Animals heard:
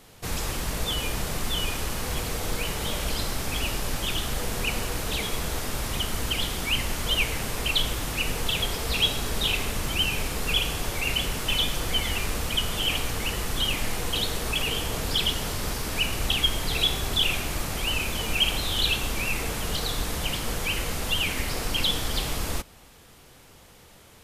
Black-headed Grosbeak, Spotted Towhee